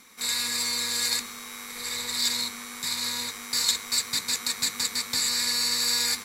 Dremel machine sound. Hand held rotary machine sound in contact with a metallic surface. Sound Recorded using a Zoom H2. Audacity software used by normalize and introduce fade-in/fade-out in the sound.
dremel, Hand, Held, machine, rotatory, UPF-CS12